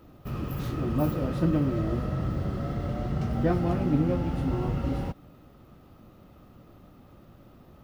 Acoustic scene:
subway